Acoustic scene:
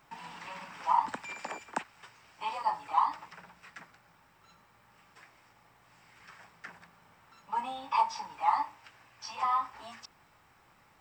elevator